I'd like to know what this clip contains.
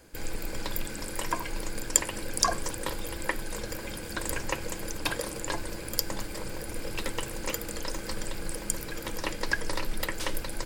Running water out of a bathroom faucet